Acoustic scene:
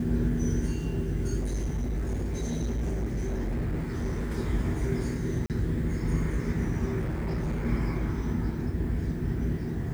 residential area